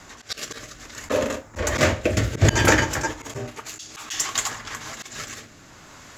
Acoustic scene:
kitchen